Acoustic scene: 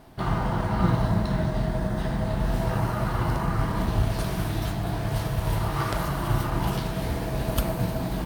elevator